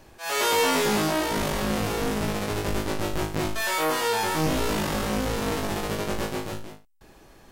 Retro Melodic Tune 27 Sound
Heavy melodic tune.
Thank you for the effort.
old, sample, tune, effect, original, retro, heavy, cool, computer, game, school, sound, melody, melodic, 8bit